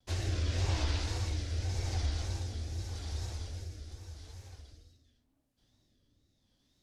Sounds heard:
idling, engine starting, car, motor vehicle (road), vehicle, engine